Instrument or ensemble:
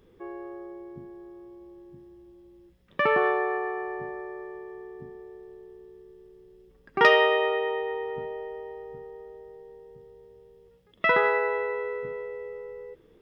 electric guitar